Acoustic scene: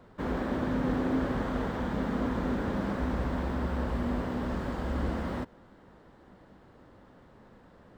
residential area